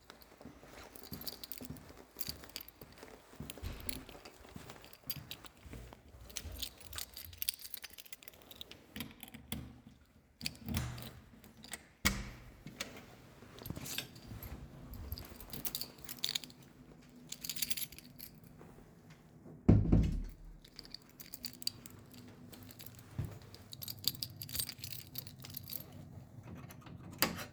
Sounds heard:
door open close, footsteps, keychain